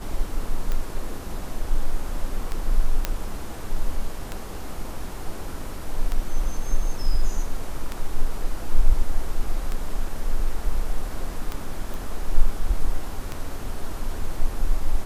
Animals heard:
Black-throated Green Warbler